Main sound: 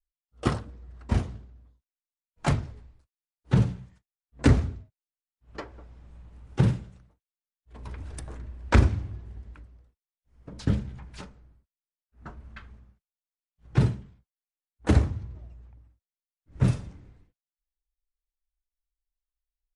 car